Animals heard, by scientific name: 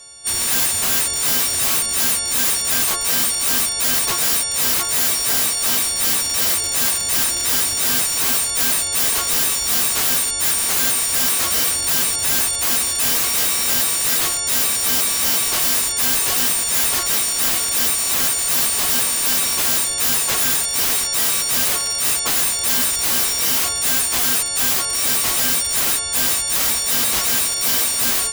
Boana faber